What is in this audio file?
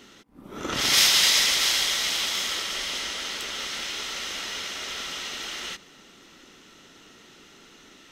Steam iron producing steam sound